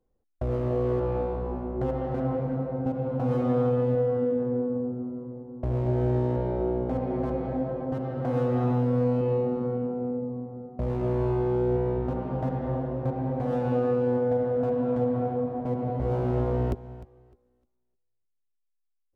RH THERELICSynthBass
Ominous gritty synth bass loop
bass, electronic, gritty, ominous, power, Synth